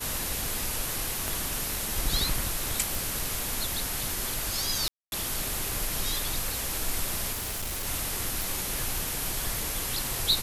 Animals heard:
Hawaii Amakihi, House Finch